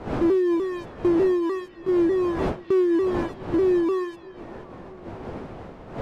School Bell Tone 2
Electronic school bell tone. Ripped from my school alarm system.